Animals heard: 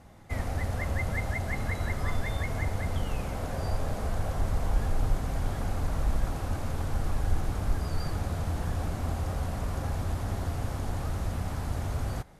Black-capped Chickadee, Northern Cardinal, Red-winged Blackbird